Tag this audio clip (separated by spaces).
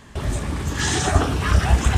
05-ambiente 1 No Of Paisaje Palmira Proyect SIAS Sonoro Sounds Soundscape Toma